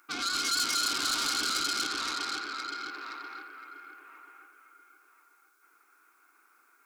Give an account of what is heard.
Filtered Ah
Short filtered vocal by female with some panned delay
lofi, fx, female